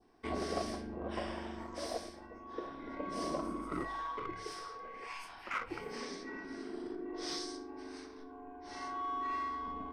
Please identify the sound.
Testing layering. I hope I did a decent job. All parts were made with my voice, a bell, a plush (great puff filter), and a bottle of Coca-Cola life. All parts recorded with a CA desktop microphone. Some parts reversed. Some parts chopped up, some parts have wet or dry reverb. Some parts slowed down. Some parts were pitched up. (the breathing, but idk why, to make it sound like a woman? probably. but it sounds more like a male/kid/teen.) I raised the Hz a bit on the mic, so it sounds (slightly) better/worse.
EDIT: I saw a comment that made me laugh... it said it sounded more erotic than scary! Hahaha! Yeah that's true to be honest... The breathing sounds like a woman doing... uh... you know what. Yeah, sometimes my sounds do sound erotic... Hmmm...